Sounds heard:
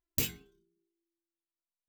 thump and thud